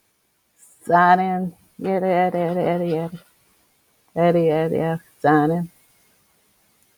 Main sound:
sigh